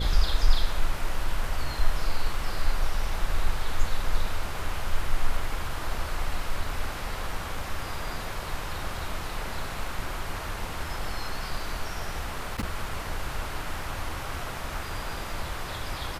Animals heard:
Black-throated Blue Warbler, Black-throated Green Warbler, Ovenbird